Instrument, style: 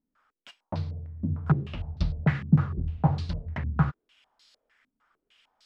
drum kit, rock